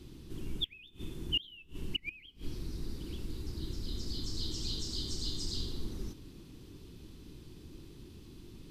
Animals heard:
Chestnut-sided Warbler, Mourning Warbler, Ovenbird, Red-eyed Vireo, Scarlet Tanager